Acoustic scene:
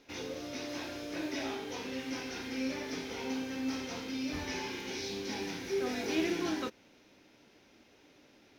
restaurant